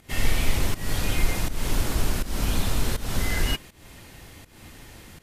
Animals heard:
Wood Thrush